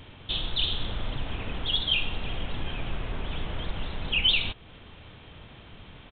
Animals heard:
Ovenbird, Red-eyed Vireo